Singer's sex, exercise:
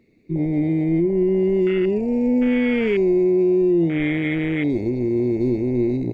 male, arpeggios